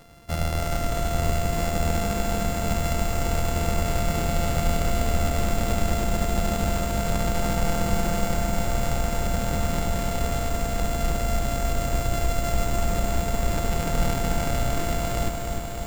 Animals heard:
Black-throated Green Warbler, Golden-crowned Kinglet